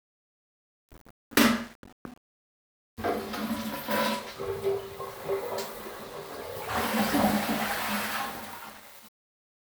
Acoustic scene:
restroom